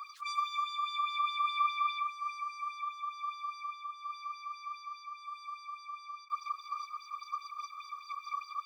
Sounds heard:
wind instrument and woodwind instrument, musical instrument, music